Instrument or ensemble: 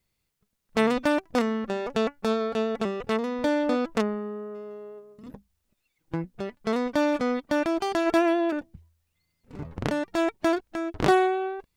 acoustic guitar